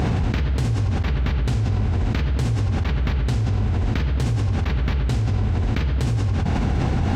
Thank you, enjoy
beats, drum-loop, drums